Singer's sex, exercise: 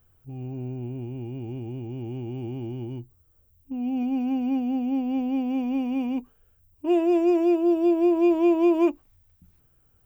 male, long tones